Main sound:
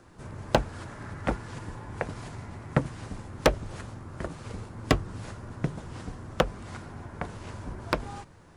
footsteps